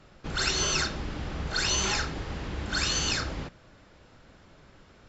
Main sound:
slide rail